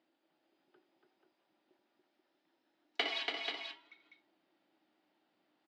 Sauna hiss / löyly
Water being thrown on the stones of an electric sauna stove.